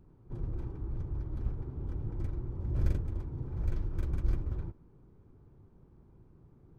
auto int real rattly driving bumpy road fast speed 50kmph